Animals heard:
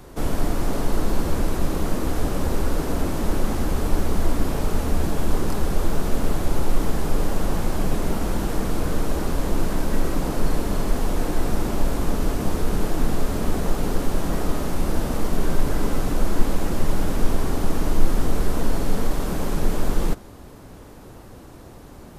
Black-throated Green Warbler